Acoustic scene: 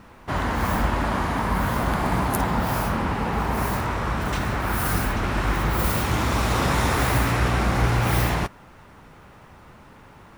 street